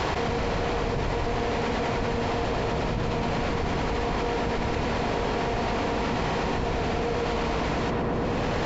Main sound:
fan